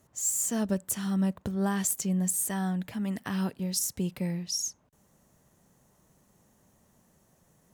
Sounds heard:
speech, human voice